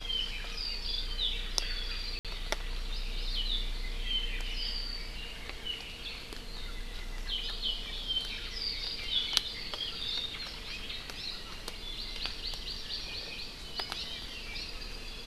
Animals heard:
Apapane, Hawaii Amakihi